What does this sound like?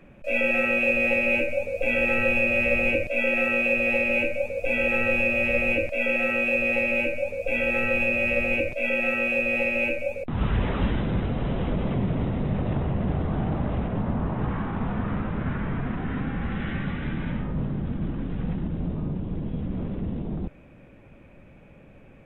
Nuculear Bomb sequence
Bomb, Explosion, Nuclear